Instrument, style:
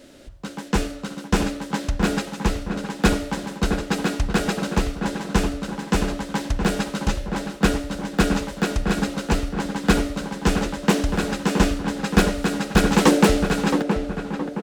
drum kit, rock